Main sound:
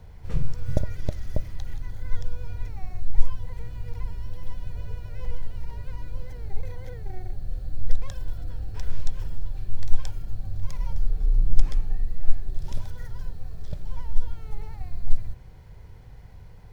mosquito